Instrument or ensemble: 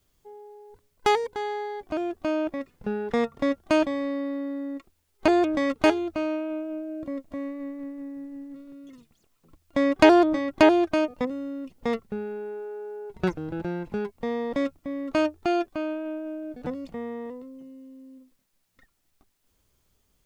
acoustic guitar